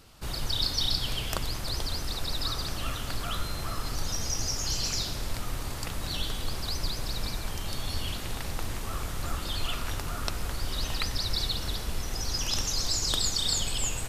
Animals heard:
American Crow, Black-and-white Warbler, Chestnut-sided Warbler, Hermit Thrush, Mourning Warbler, Red-eyed Vireo, Yellow-rumped Warbler